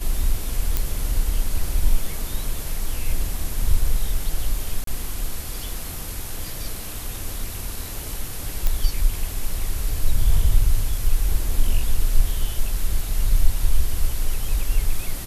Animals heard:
Eurasian Skylark, Hawaii Amakihi